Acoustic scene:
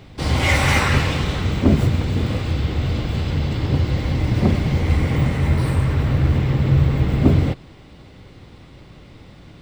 car